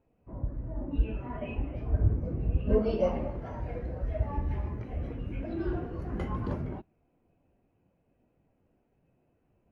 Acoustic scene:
subway station